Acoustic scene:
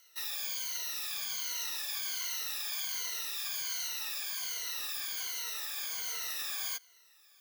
restroom